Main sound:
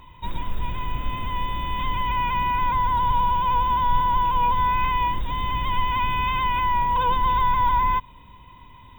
mosquito